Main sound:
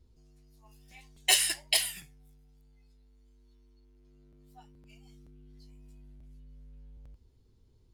cough